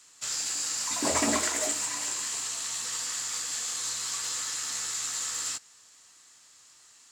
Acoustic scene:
restroom